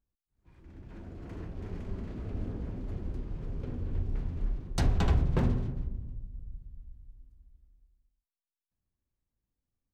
thin metal sliding door close shut
thin metal sliding door closing shut normal